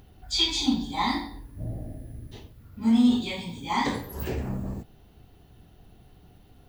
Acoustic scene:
elevator